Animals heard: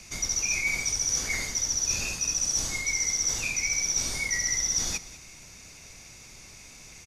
White-necked Thrush